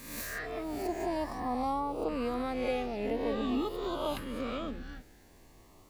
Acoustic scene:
park